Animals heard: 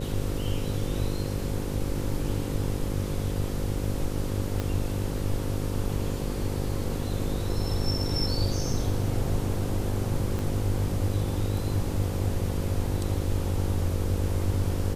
Black-throated Green Warbler, Eastern Wood pewee, Scarlet Tanager